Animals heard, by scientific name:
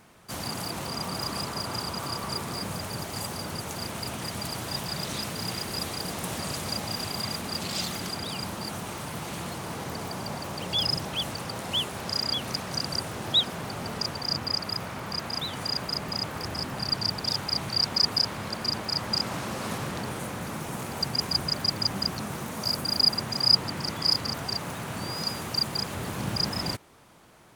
Gryllus bimaculatus